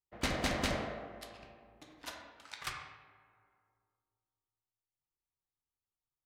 AR-15 - firing and reload sequence with reverb
Audacity 3.2 now has realtime VST effects! I decided to mess around with some Calf Studio effects and made this AR-15 firing and reloading sequence.
Sound Effects by One Shot
Or:
Additional Sound Effects by One Shot
firing, gun, military, reload, rifle, shoot, shooting, shot, weapon